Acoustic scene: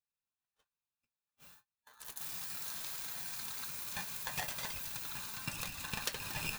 kitchen